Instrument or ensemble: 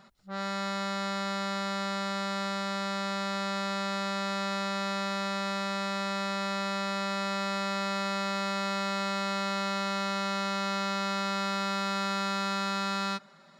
accordion